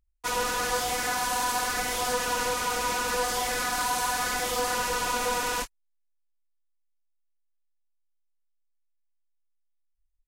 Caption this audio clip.
multisampled Reese made with Massive+Cyanphase Vdist+various other stuff
distorted, hard, processed, reese